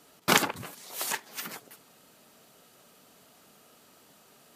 Grabbing a bundle of papers out of someone's hands
bundle, grab, grabbing, page, pages, paper, papers, snatch, snatching